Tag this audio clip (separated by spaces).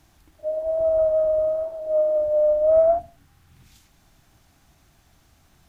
Foley Cares Random Nobody